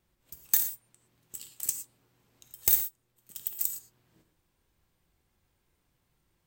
The sound of someone opening and closing a butterfly knife
butterfly-knife, metal